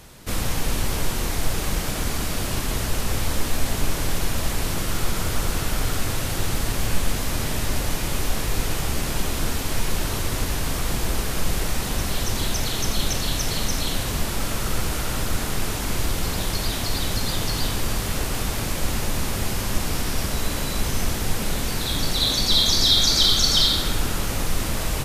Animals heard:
Black-throated Green Warbler, Hermit Thrush, Ovenbird